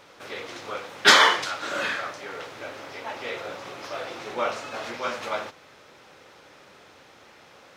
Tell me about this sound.
Contrary to popular opinion, British pubs are not full of football hooligans displaying their rear-ends, fighting, shouting and being offensive. They are usually fairly quiet places, populated by a handful of local customers, politely chatting about the day's events and exchanging greetings. This recording was made at The Victoria in Fishergate, York on the 9th Nov (Sunday) around closing time (about half past ten) You can hear the landlady mention 'last orders' to a customer who has just asked to cut a page from the complimentary newspaper.